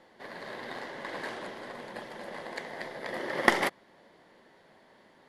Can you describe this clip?
JBF Buggy Race 3
A buggy passes by in a race, longer sequence.
race, wheel, outdoors, buggy, field-recording, cart